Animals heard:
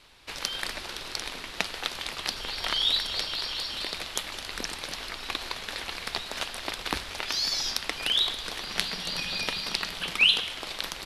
Hawaii Amakihi, Iiwi